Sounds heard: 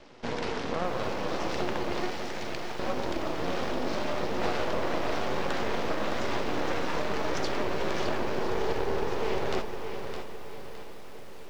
conversation, speech, human voice